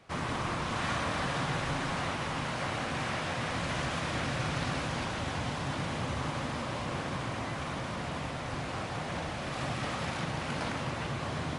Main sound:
waves